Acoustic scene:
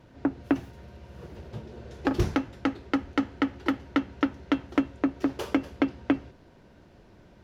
kitchen